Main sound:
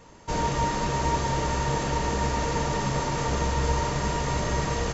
fan